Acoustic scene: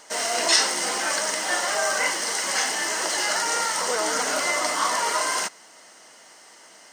restaurant